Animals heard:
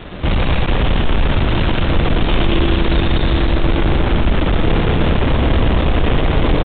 Eastern Wood pewee, Red-eyed Vireo